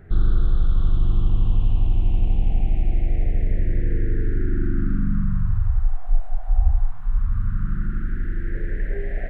juskiddink Tuning a Roland Oetter acoustic guitar endtitles-rwrk
remix of "Tuning a Roland Oetter acoustic guitar" added by juskiddink (see remix link above)
slow down, filter, lfo phaser, compression
abstract, backgroung, cinematic, electro, elettroacoustic, film, filter, guitar, illbient, movie, post-rock, processing, remix, rock, score, soundesign, soundtrack, space